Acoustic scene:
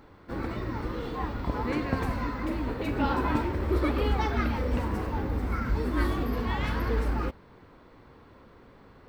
park